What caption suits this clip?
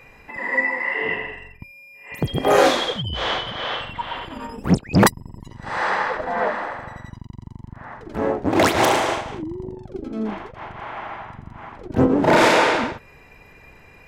starObject Resosplorv
Careless asteroid whispers in the dark (of space).
experimental, space, sfx, synth, resonant, sound-effect, sound-design, abstract, atonal, effect, sci-fi, fx